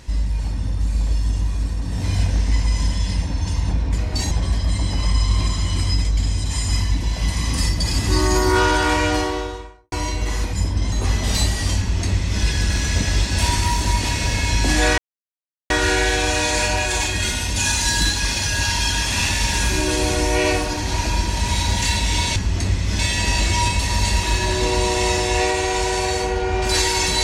train at wah kee
No limiting. I would normally be using a Røde XYL, but I'm amazed how well this came out with the onboard mic. Thank you to Apple!